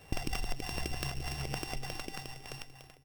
KILAVUZ Berivan 2014 2015 under water sound
This second sound is a recorded sound of a bike chain, I modified it using some effects :
1-Normalize
2-Wahwah effect with
-frequency = 3.3 Hz
-start phase = 0
-depth = 70%
-resonance = 2.5
-wah frequency shift = 30%
3-Melt closing
The final sound gives an impression of a sound under water.